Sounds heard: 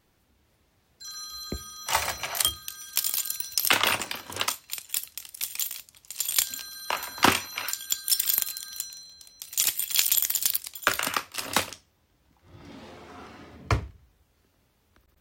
keychain, phone ringing, wardrobe drawer open close